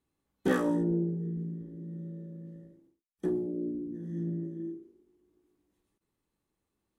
Plasticoustic - Bass Twang
Plucking metal bass string of plastic acoustic guitar. Loose tuning and heaving plucking, gives it a pitch bend.
bass, acoustic, guitar, string, plastic